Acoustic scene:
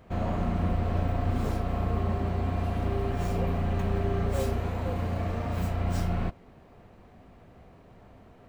subway